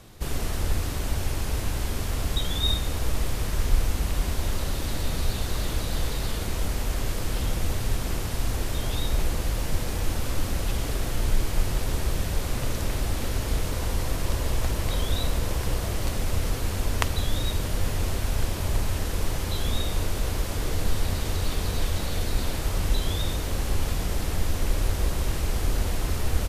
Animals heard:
Ovenbird, Yellow-bellied Flycatcher